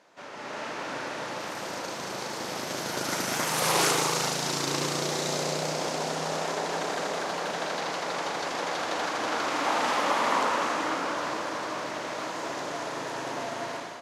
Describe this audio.
Light traffic recorded by TASCAM DR-100 at the corner of a small square, edited in Sound Forge and Adobe Audition
City, field, Street